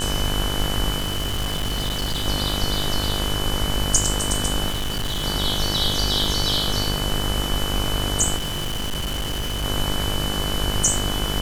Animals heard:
Black-throated Green Warbler, Ovenbird, Unknown